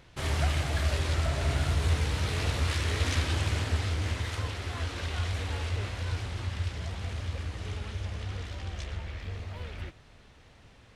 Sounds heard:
truck, motor vehicle (road), vehicle